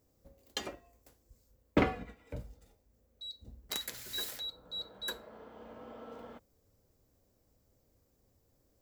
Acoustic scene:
kitchen